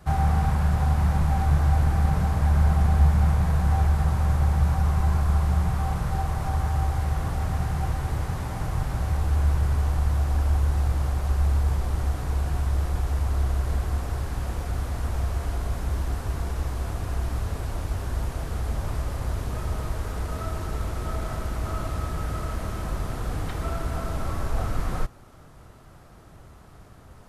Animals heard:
Canada Goose